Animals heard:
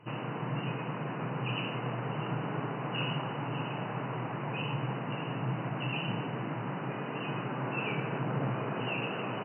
Red-breasted Nuthatch, Red-eyed Vireo